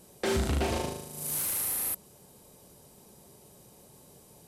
Two snare hits rapidly degenerating into high-pitch delay feedback.Taken from a live processing of a drum solo using the Boss DM-300 analog Delay Machine.